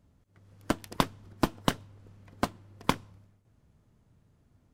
Pressing button to take change from a vending machine.
button, campus-upf, pressing-button, UPF-CS12, vending-machine